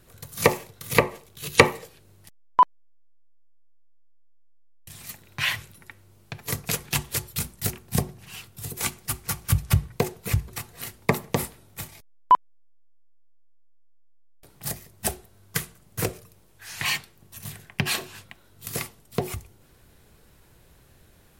Chopping onion
catering, empty, field-recording, kitchen, sink, stereo, water